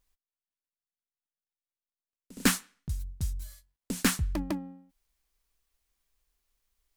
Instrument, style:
drum kit, funk